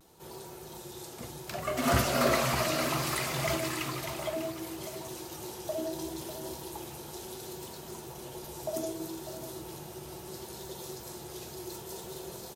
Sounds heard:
phone ringing, running water, toilet flushing